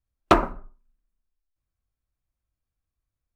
Wood Impact 1
This is a recording of me dropping a heavy socket on a table in such a way that it doesn't tumble.